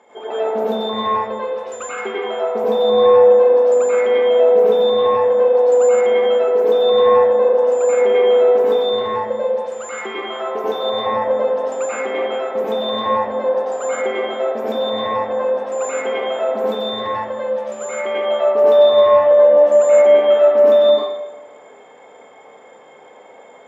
loop electro base
base, electro, house, loop, techno